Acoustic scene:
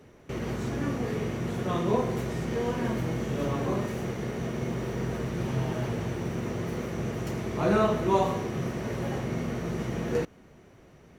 cafe